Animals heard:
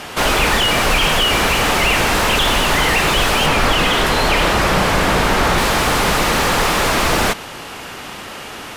American Robin